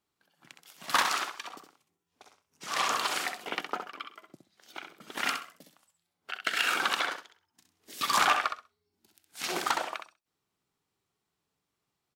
SFX wood stone floor scraping pile 01
SFX, wood, fall, pile, bunch, stone floor, drop, falling, hit, impact, scraping
scraping, wood, stone, drop, hit, SFX, pile, falling, floor, bunch, impact, fall